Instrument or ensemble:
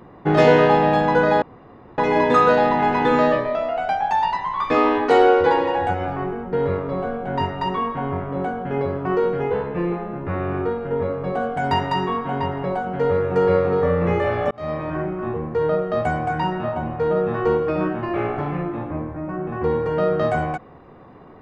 solo piano